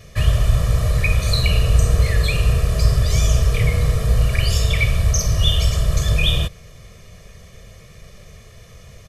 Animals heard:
Gray Catbird